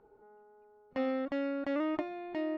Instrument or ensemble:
acoustic guitar